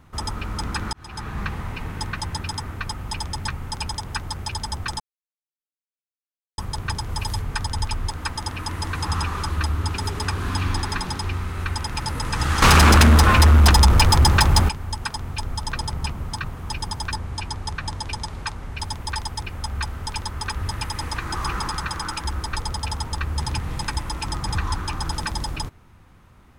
110819- windows vista crashed
19.08.2011: twentieth day of ethnographic research about truck drivers culture. Hamburg in Germany. Sound of crashed windows vista, blinker, passing by cars. Waiting for unload.
ambience, blinker, field-recording, windows-vista, truck-cab, polish, voice, truck